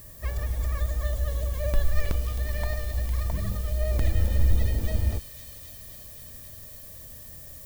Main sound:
mosquito